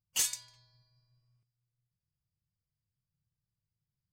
Swords Clash - High Quality #2
High Quality and pre-mixed Sword Clashing sound effect made by me.
Battle, Clash, Claymore, Fight, Medieval, Sabre, Sword, Weapon